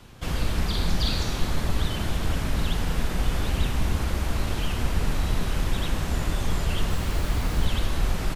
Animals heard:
Blackburnian Warbler, Ovenbird, Red-eyed Vireo